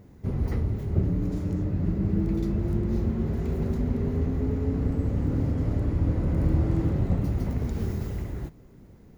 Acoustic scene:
bus